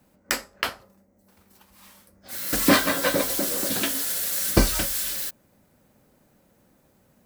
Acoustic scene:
kitchen